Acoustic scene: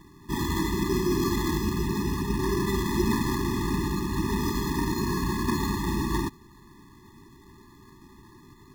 crowded indoor